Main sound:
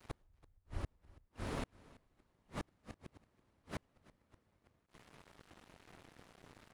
wind